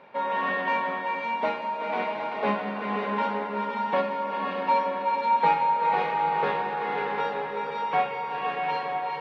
a happy sounding synthesizer loop